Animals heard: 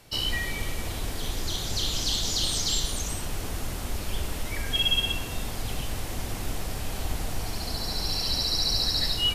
Blackburnian Warbler, Ovenbird, Pine Warbler, Red-eyed Vireo, Wood Thrush